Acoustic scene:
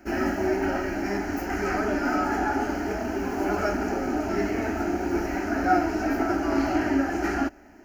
restaurant